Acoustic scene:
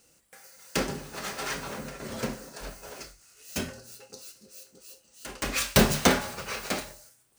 kitchen